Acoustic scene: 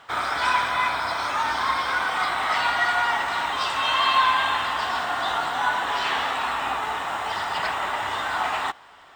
residential area